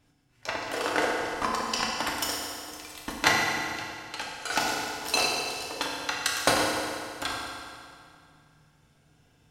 Wooden Tray Misc Objects Falling Onto It; 1
Misc object being dropped onto a wooden tray.
plank, dropping, falling, drop, misc, wooden, crashing, wood, dropped, tossing, blocks